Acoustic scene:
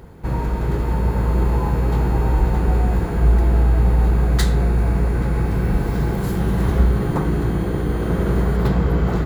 subway